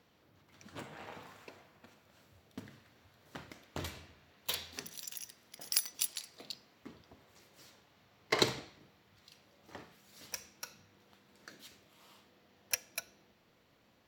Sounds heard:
door open close, footsteps, keychain, light switch